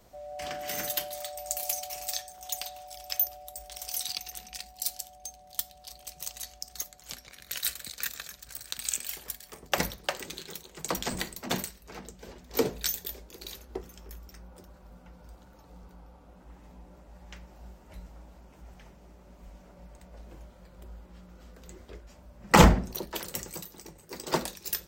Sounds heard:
bell ringing, door open close, keychain